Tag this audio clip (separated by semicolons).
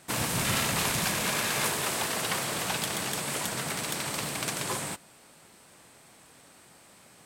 bamboo; creaking; field-recording; forest; nature; squeaking; tree; trees; wind; wood; wooden